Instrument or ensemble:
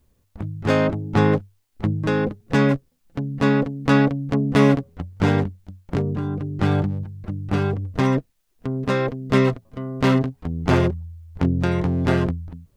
acoustic guitar